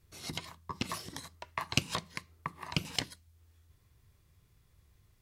Indoor Wooden Utensils Noises Scrape Various
Wooden kitchen utensils being scraped together.
sounddesign, wooden